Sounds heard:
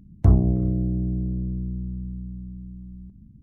bowed string instrument, musical instrument, music